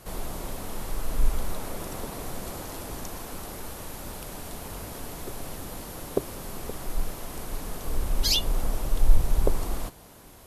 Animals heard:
Hawaii Amakihi